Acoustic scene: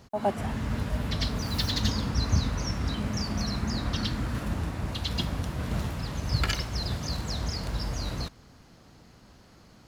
park